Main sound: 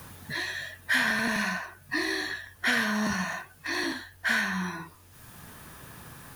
sigh